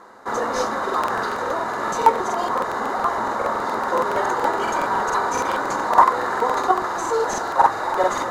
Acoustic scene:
bus